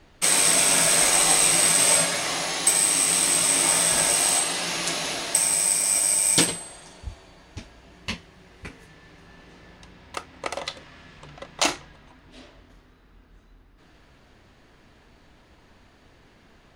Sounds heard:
bell ringing, footsteps, vacuum cleaner